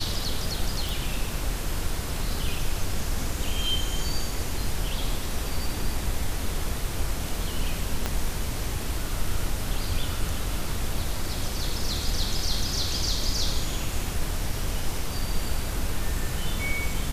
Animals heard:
Black-throated Green Warbler, Hermit Thrush, Ovenbird